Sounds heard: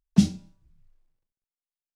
snare drum, drum, percussion, musical instrument, music